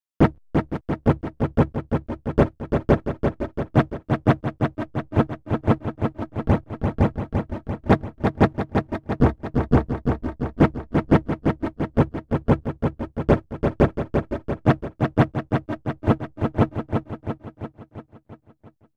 16 Bar Guitar Snare with Delay at 88bpm
(use PO-12 018)
operator, drum-loop, pocket, ibanez, drum, beat, organ, rhythm, distortion, engineering, maneki, clean, neko, teenage, Monday, 88bpm, snare, drums, mxr, guitar, cheap, rg2620, po-12, percussion-loop, machine, loop